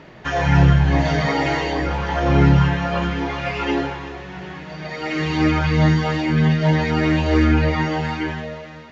melodic sound for trance music